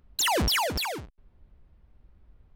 8-bit few "pew" effects
A couple of 8-bit "pew" effects from an item being collected, etc.
Created using the Audio Lab in Anvil Studio version 2015.04.02